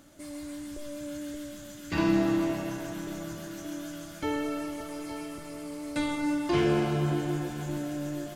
Sadnes piano vox.
edited in Ableton live,Kontakt synth.